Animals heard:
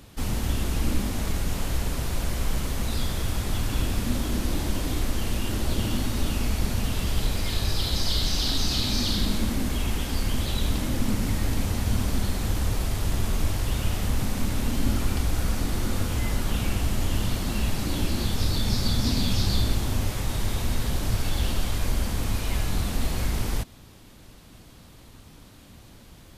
Ovenbird, Red-eyed Vireo, Scarlet Tanager, Wood Thrush